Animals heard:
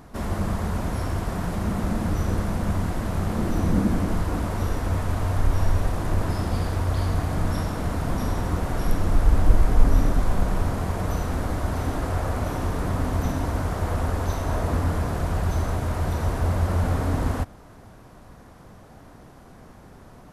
Hairy Woodpecker